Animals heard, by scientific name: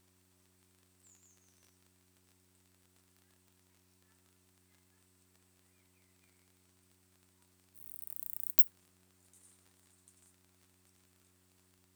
Ancistrura nigrovittata